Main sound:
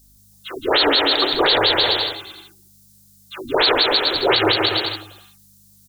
sigh